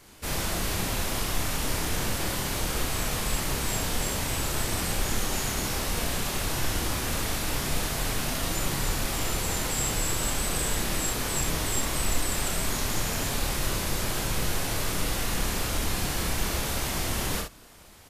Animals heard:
Golden-crowned Kinglet